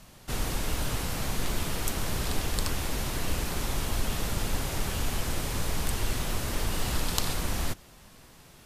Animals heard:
Red-eyed Vireo